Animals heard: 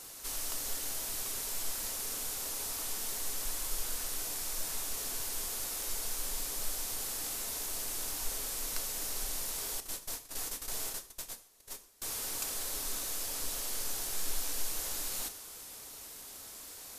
Winter Wren